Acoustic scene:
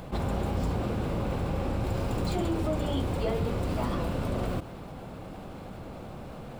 subway